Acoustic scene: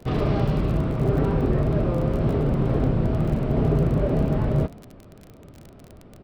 subway